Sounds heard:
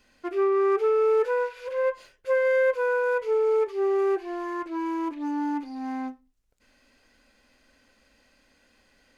wind instrument and woodwind instrument, musical instrument, music